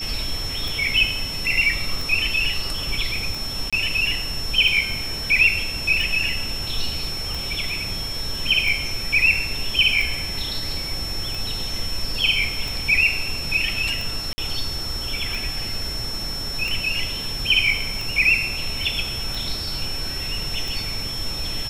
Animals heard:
American Robin, Red-eyed Vireo